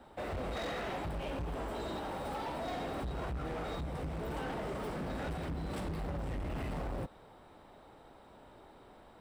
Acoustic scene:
subway station